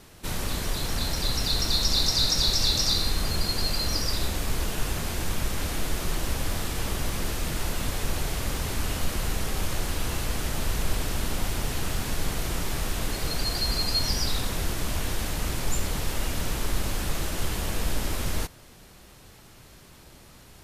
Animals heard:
Ovenbird, Yellow-rumped Warbler